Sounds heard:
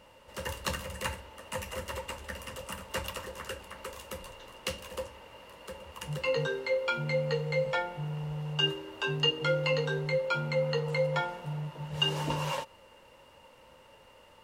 keyboard typing, phone ringing